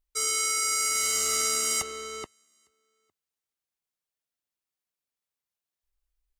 guitar screech
another feedback sound that i made on purpose
screech, palm, guitar, 80s, school, old, rhodes